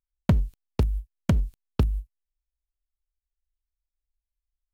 kick loop-01
compressed kick loop variations drum beat drums hard techno dance quantized drum-loop groovy kick
loop, compressed, hard, techno, drum, dance, variations, beat, groovy, quantized, drums, drum-loop